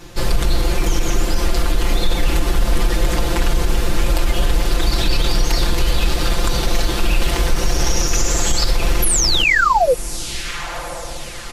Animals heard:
American Redstart, Magnolia Warbler, Northern Parula, Ovenbird, Red-eyed Vireo